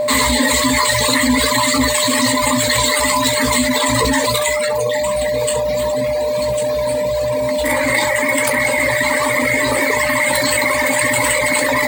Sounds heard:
running water, toilet flushing